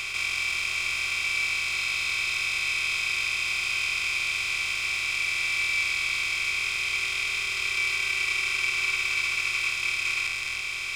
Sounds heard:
engine